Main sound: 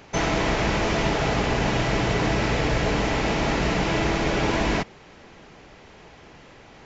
fan